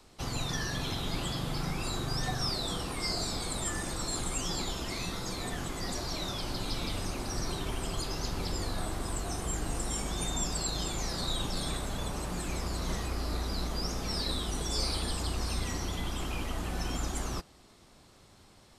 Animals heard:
Rufous-collared Sparrow, Yellow-backed Oriole